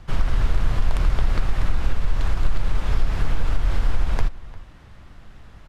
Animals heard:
Pine Warbler